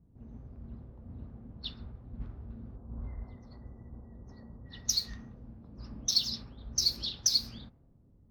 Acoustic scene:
park